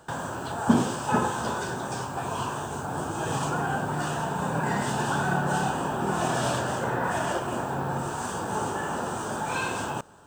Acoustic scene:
residential area